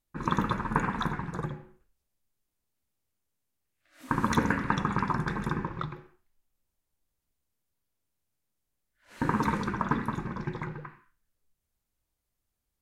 Hookah bubling
Smoking hookah
Portable Recorder Tascam DR-22WL.